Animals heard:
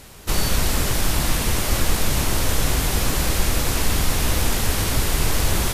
Black-throated Green Warbler